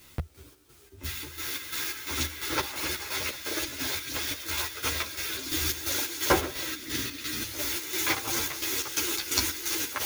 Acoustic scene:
kitchen